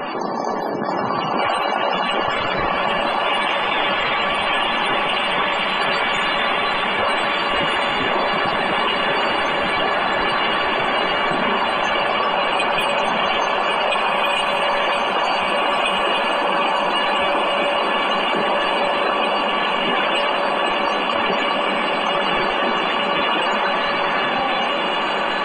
Trolley empties slower
Walking along an uneven Pavement with a Metal Shopping Trolley containing Bottles and Cans for re.cycling.
Bottles, Cans, Noisy